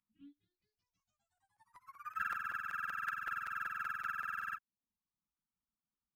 Flying Car - Full Start Fly
AUDACITY
For left channel:
- Cut silence before (0.000s to 0.046s), middle (0.096 to 0.228), and after (0.301 to 0.449) sound
- Cut middle part 0.130 to 0.600
- Effect→Change Speed
Speed Multiplier: 0.800
Percent Change: –20.000
- Effect→Equalization
(18 dB; 20 Hz)
(18 dB; 800 Hz)
(–18 dB; 2000 Hz
(–26 dB; 11 000 Hz)
- Effect→Change Speed
Speed Multiplier: 1.700
Percent Change: 70.0000
- Effect→Repeat…
Number of repeats add: 70 (20 for start fly, 50 for fly)
Select repeats 0 to 20 (0.000s - 1.015s)
- Effect→Sliding Time Scale/Pitch Shift
Initial Temp Change: -50%
Final Tempo Change: 0%
Initial Pitch Shift: –50%
Final Pitch Shift: 0%
- Effect→Sliding Time Scale/Pitch Shift
Initial Temp Change: –50%
Final Tempo Change: 0%
Initial Pitch Shift: –50%
Final Pitch Shift: 0%
- Effect→Sliding Time Scale/Pitch Shift
Initial Temp Change: -50%
Final Tempo Change: 0%
Initial Pitch Shift: –50%
Final Pitch Shift: 0%
For right channel:
- Tracks→Add New→Mono Track
- Copy left track and paste at 0.010 s
animation, flying-car, hanna-barbara, jetsons, xe-bay